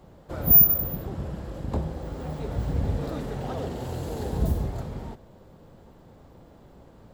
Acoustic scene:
street